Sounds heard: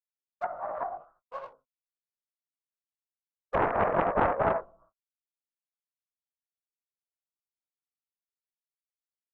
bark, dog, domestic animals and pets, animal